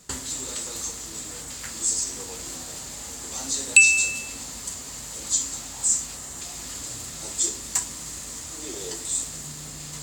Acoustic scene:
kitchen